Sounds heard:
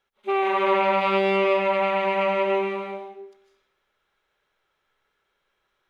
wind instrument and woodwind instrument, musical instrument, music